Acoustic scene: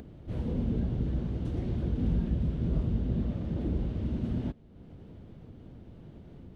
subway